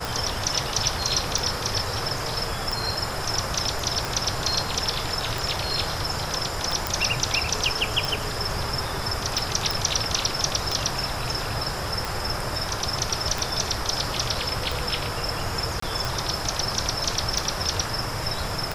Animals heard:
Tawny-flanked Prinia